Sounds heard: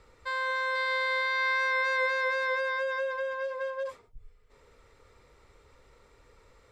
wind instrument and woodwind instrument, musical instrument, music